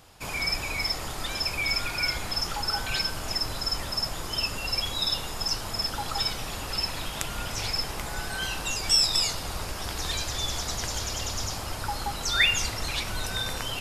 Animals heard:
Rufous Chatterer, Slate-colored Boubou